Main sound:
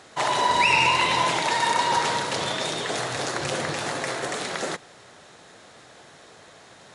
clapping